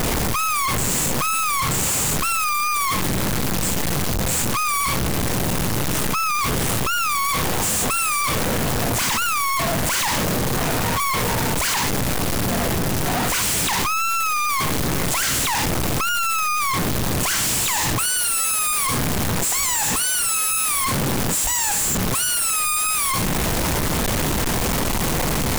squeak-toy-squeeze-sad full01
A rubber squeaky toy being squeezed. It sounds sad, almost as if it's crying. Recorded with a Zoom H4n portable recorder.
cry, crying, sad, squeak, squeaky, squeezy, toy